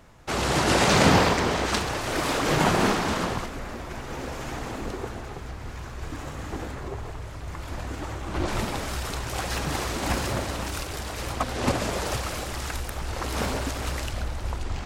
Waves on the Rocks
Recording of waves hitting the rocks. Boat engine is causing the low frequencies. Sound Devices 633/w Sennheiser MKH 416.
beach, coast, coastal, field-recording, nature, ocean, sea, seaside, shore, splash, splashing, surf, water, wave, waves